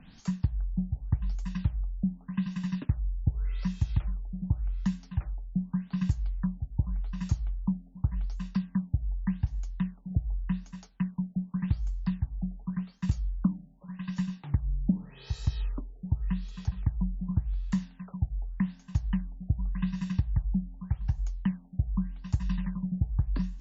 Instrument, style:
drum kit, dance